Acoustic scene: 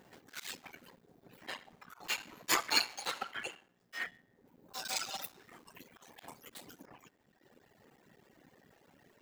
kitchen